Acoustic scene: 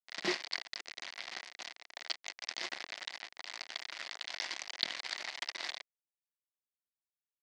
restroom